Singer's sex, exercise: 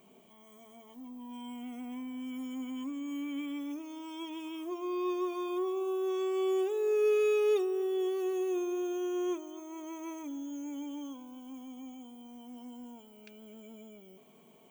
male, scales